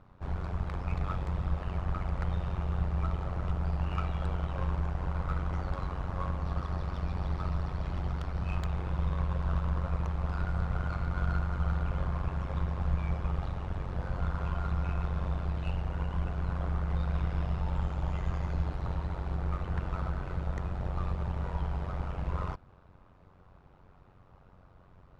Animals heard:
Canada Goose, Downy Woodpecker, Gray Catbird, Red-winged Blackbird, Swamp Sparrow